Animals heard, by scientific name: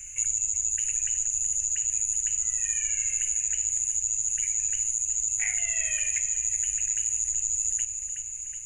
Leptodactylus podicipinus, Physalaemus albonotatus